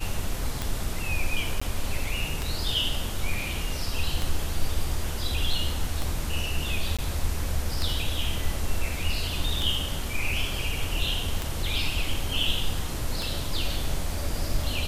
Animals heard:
Blue-headed Vireo, Red-eyed Vireo, Scarlet Tanager